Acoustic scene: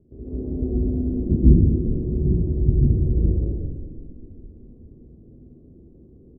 residential area